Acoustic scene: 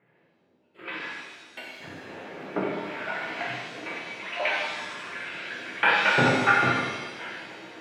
kitchen